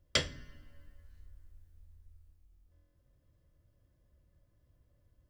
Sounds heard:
piano, keyboard (musical), musical instrument, music